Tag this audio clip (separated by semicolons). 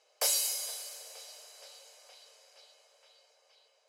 EDM; Electric-Dance-Music; Electro; House